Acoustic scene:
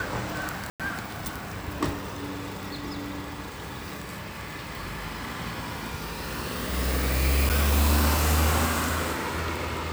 street